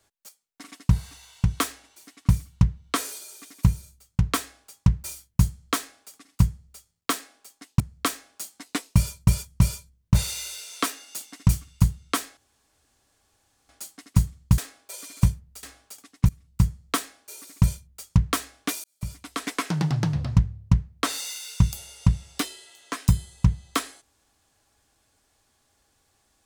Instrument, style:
drum kit, rock